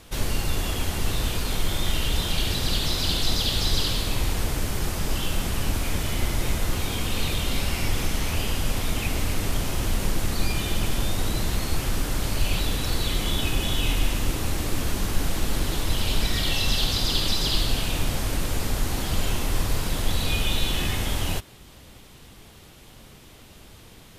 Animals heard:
Black-throated Green Warbler, Eastern Wood pewee, Ovenbird, Red-eyed Vireo, Veery, Wood Thrush